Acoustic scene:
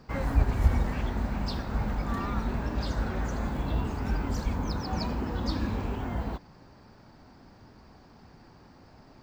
park